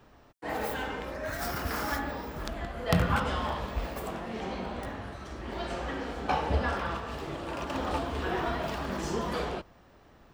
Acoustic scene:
crowded indoor